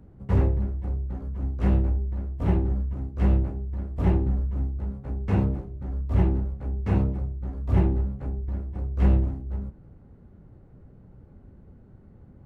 Tense cello playing for a tense situation.